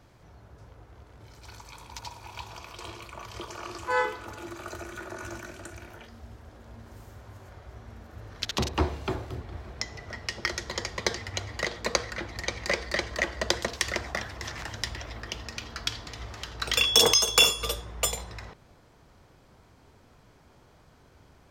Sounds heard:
cutlery dishes, running water